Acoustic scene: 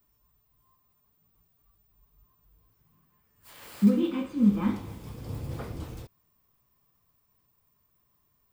elevator